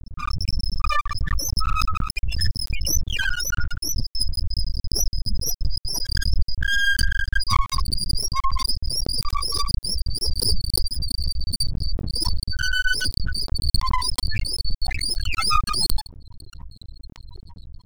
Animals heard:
Black-capped Becard, Black-faced Antthrush, Bright-rumped Attila, Dusky-capped Greenlet, Gray Antbird, Screaming Piha